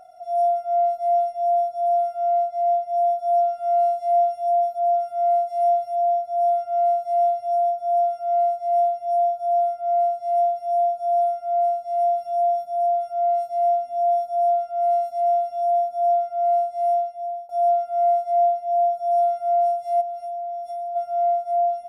water wineglass4
Rubbing finger on wine glass filled with water. Recorded using mono microphone and ensemble. No post processing
00-M002-s14, rim, rub, water, wineglass